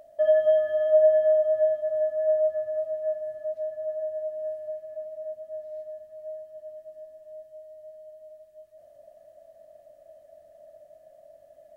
Synthetic Bell Sound. Note name and frequency in Hz are approx.
digital, bell, synth